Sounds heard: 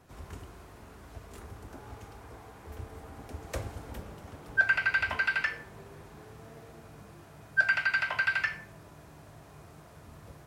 keyboard typing, phone ringing